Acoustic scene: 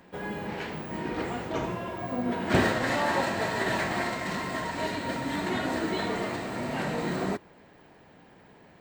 cafe